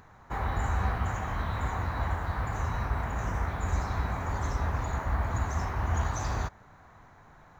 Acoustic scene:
park